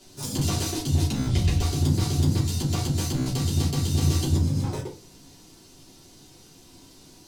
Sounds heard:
drum kit, percussion, musical instrument, music